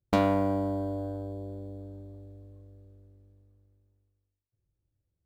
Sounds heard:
acoustic guitar, guitar, plucked string instrument, musical instrument, music